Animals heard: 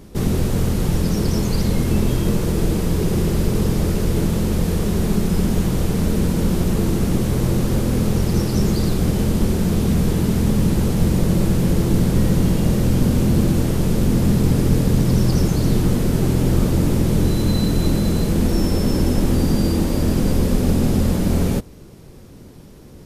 American Crow, Dark-eyed Junco, Hermit Thrush, Magnolia Warbler, White-throated Sparrow